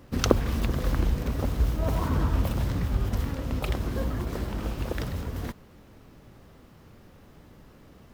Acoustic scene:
residential area